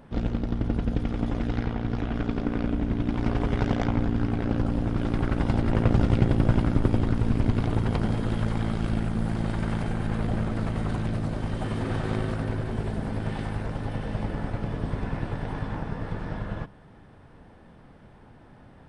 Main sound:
helicopter